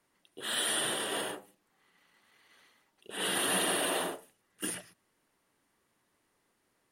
Filling the balloon with air then letting it out.